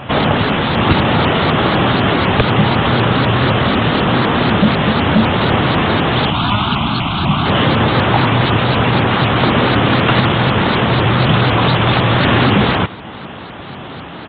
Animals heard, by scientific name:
Tettigettalna josei